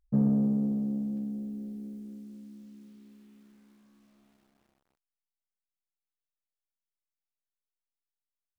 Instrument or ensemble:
timpani